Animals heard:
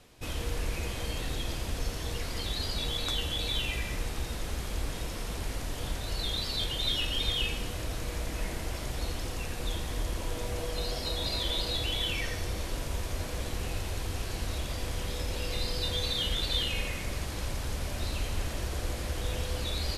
Gray Catbird, Veery